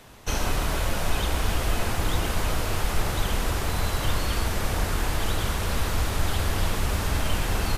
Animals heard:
Black-throated Blue Warbler, Black-throated Green Warbler, Red-eyed Vireo